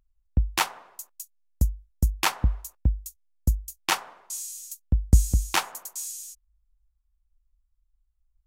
On Rd loop 10
A bouncy 16 bar drum pattern made in FL studio 10s FPC plugin. I do not know yet or it is possible to mix loops made in FPC so these sounds are as they came in FL Studio 10
On-road, hip-hop, 145-bpm, 16-Bars, bounce, On-Rd